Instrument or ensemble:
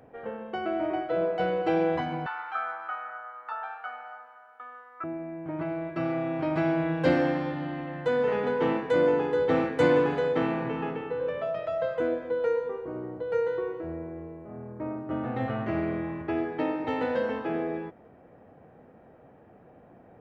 solo piano